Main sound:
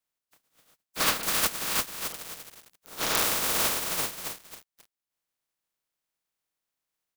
cough